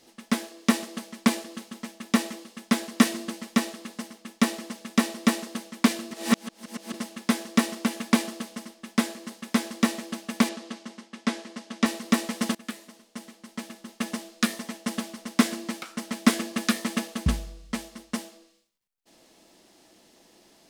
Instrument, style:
drum kit, rock